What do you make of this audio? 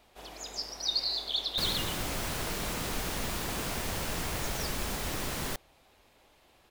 scottish morning 08
This recording was done on the 31st of May 1999 on Drummond Hill, Perthshire, Scotland, starting at 4 am, using the Sennheiser MKE 66 plus a Sony TCD-D7 DAT recorder with the SBM-1 device.
It was a sunny morning.
This is track 8.
If you download all of these tracks in the right order, you are able to burn a very relaxing CD.
birds, morning, birdsong, scotland, dawnchorus, countryside, nature, field-recording